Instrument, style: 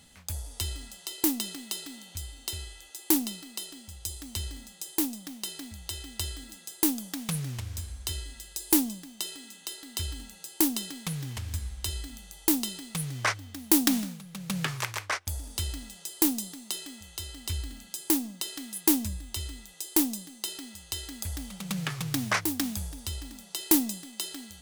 drum kit, afrocuban